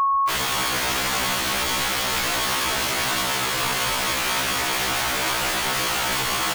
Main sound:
fan